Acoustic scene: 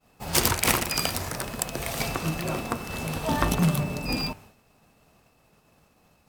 elevator